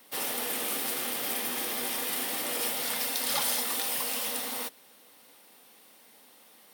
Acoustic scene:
restroom